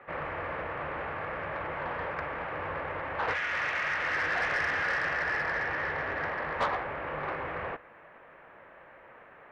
taking the train to Sitges
hum, inside, train